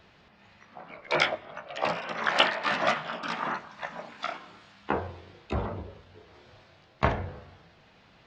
A compilation of soft bangs that have been elongated and the pitch has been reduced to -10. Recorded using a Mac computer microphone.